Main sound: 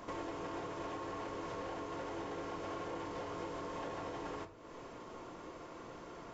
pump